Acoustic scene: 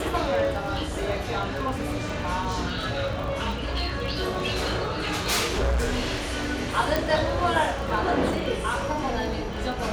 cafe